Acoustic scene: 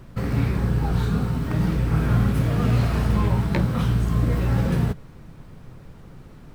cafe